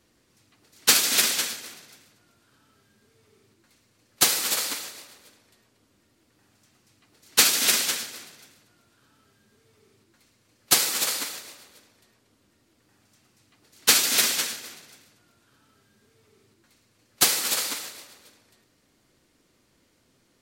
Metal light dropping into medium bin x6
Light gauge metal frames dropping onto scrap pile
Factory, Industrial, Metalwork, Metal